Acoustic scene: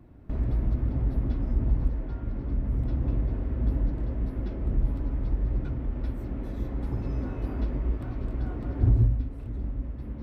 car